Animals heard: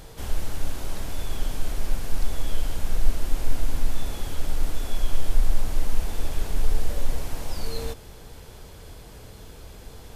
Black-throated Blue Warbler, Blue Jay